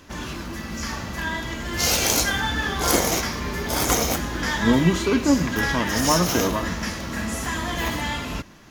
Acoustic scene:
restaurant